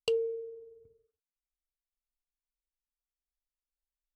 SanzAnais 70 A#3 forte b
a sanza (or kalimba) multisampled